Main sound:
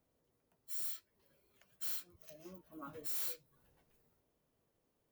sniff